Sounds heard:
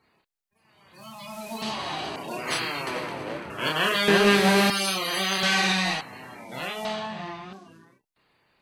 motorcycle, motor vehicle (road), vehicle